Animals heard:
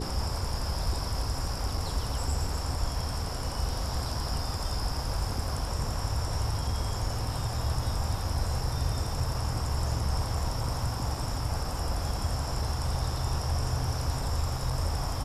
Black-capped Chickadee